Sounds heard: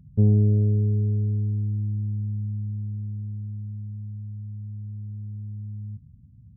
bass guitar, guitar, plucked string instrument, musical instrument, music